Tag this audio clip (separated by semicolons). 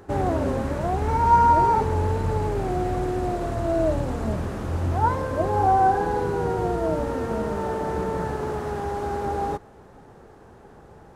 cat; field-recording; fight; meow; street